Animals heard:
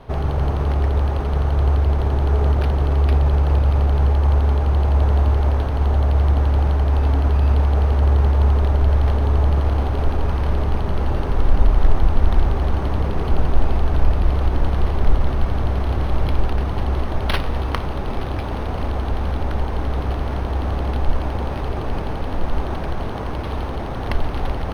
Tufted Titmouse